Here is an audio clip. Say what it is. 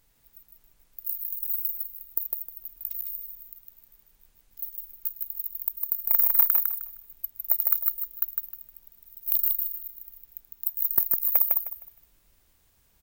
Payal Anklet Jewelery
Some jewellery sounds
Anklet, Jewellery, Payal